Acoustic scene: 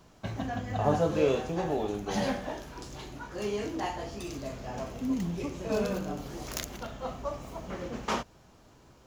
crowded indoor